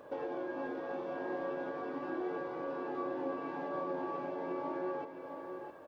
white noise +paulstretch+delay
audacity, noise, paulstretch